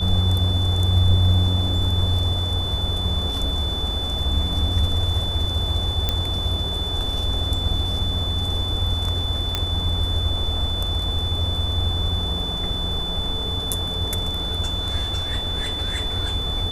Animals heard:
Yellow-bellied Sapsucker